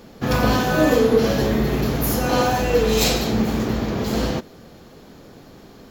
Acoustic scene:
cafe